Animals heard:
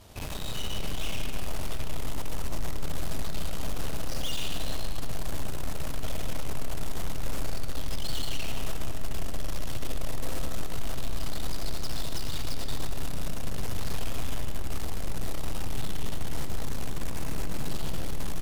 Hermit Thrush, Ovenbird, Red-eyed Vireo